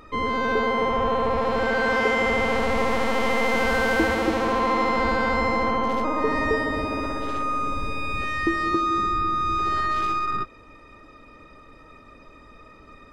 Cloudlab 200t V1.2 (Buchla Software Emulation) » 0009 Mix-16
Cloudlab-200t-V1.2 for Reaktor-6 is a software emulation of the Buchla-200-and-200e-modular-system.